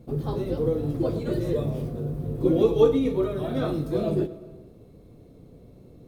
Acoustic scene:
crowded indoor